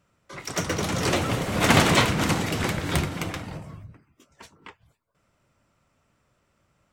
This is the sound of a typical garbage door being opened.